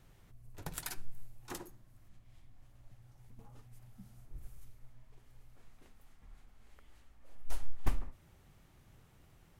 Its my turn to try and record the sound of opening a hotel door! Recorded at the Brushlake in Gainsvill, FL.
slam, humming, hotel, reader, swipe, card, hum, card-reader, door, open, close, motel